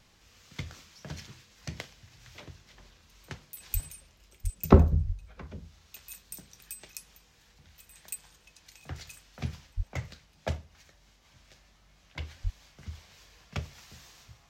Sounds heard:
door open close, footsteps, keychain